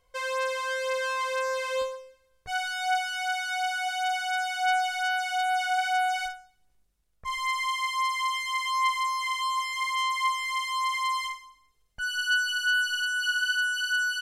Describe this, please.
RMIF Opus Strings
A multisample of Strings sound from vintage Soviet synthesizer RMIF Opus incl. internal chorus.Two notes from each octave (C and F#) were sampled.
String-Machine, RMIF, Vintage, Opus, Synthesizer